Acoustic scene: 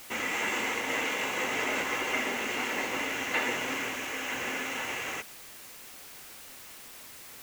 subway